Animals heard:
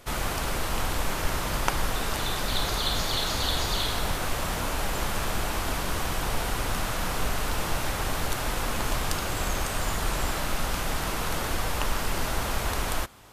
Blackburnian Warbler, Ovenbird